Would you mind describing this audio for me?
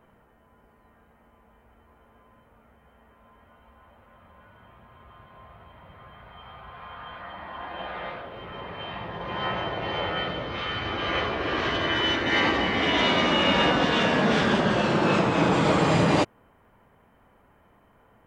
AIRPLANES TAKEOFF ZAVENTEM
Different takes off at the end of the runway 25L at Brussels Airport. Recorded with a Sennheiser MKH60 slightly mixed with a Rode NT4 on a Sound Devices 664.